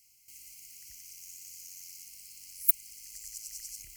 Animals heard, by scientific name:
Poecilimon affinis